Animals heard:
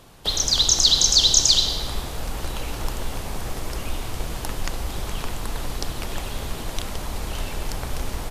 Ovenbird, Red-eyed Vireo